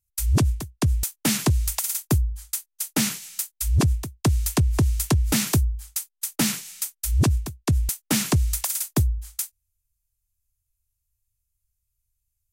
Dubstep Drums #3
Dubstep Drums 140BPM
Drums, 140BPM, Dubstep